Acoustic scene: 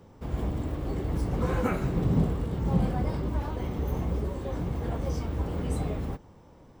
subway